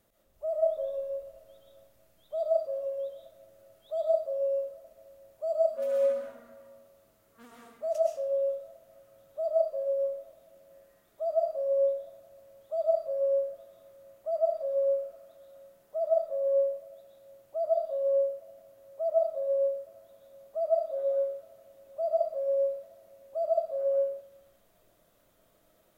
Käki kukkuu innokkaasti yhtäjäksoisesti lähellä, kaiku vastaa, kesä. Joku hyönteinen, muutoin hiljainen tausta.
Paikka/Place: Suomi / Finland / Kerimäki
Aika/Date: 08.07.1997